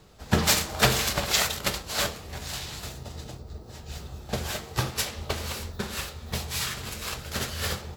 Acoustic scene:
restroom